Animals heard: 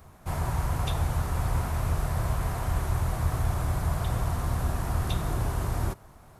Red-winged Blackbird